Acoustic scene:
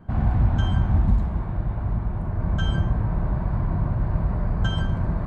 car